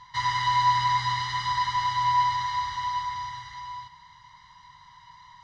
Dramatic Tension
Pad sound, great for use as a tension builder.
ambient, dark, dirge, drama, pad, soundscape, tension